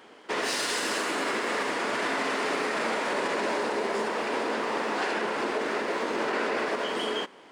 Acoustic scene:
street